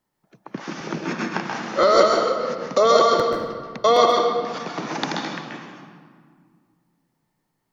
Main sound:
cough